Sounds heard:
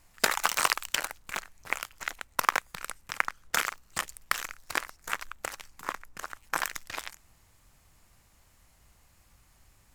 run